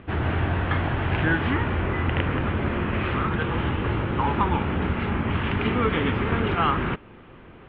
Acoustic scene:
street